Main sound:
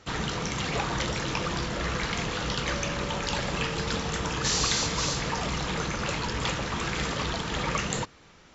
pump